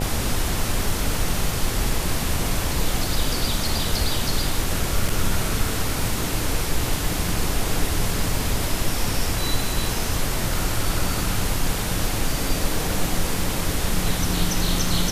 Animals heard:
Black-throated Green Warbler, Ovenbird